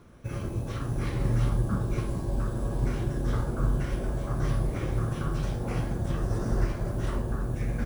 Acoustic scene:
elevator